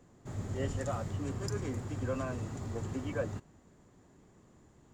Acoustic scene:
car